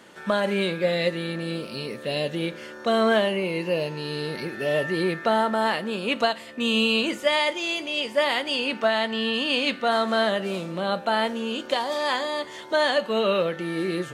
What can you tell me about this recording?
Carnatic varnam by Ramakrishnamurthy in Sri raaga
Varnam is a compositional form of Carnatic music, rich in melodic nuances. This is a recording of a varnam, titled Saami Ninne Koriyunnanu, composed by Karoor Devudu Iyer in Sri raaga, set to Adi taala. It is sung by Ramakrishnamurthy, a young Carnatic vocalist from Chennai, India.
varnam, carnatic-varnam-dataset, carnatic, iit-madras, compmusic, music